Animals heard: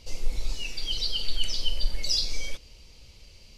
Apapane, Hawaii Creeper